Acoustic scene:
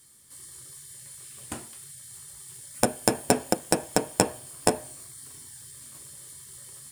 kitchen